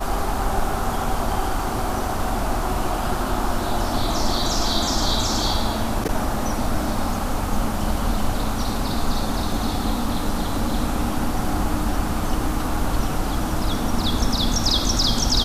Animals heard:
Ovenbird